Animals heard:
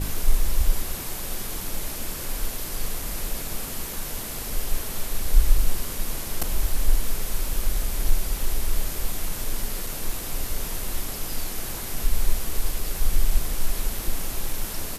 Rock Wren